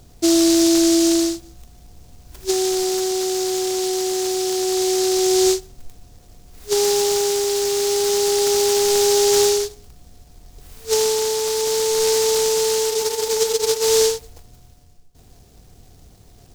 Scale by Duduk - Armenian double-reed wind instrument
Recorder: Zoom H4n Sp Digital Handy Recorder
Studio NICS - UNICAMP
escala, armenia, duduk, double-reed